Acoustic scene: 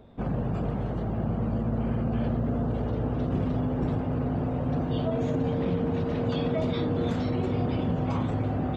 bus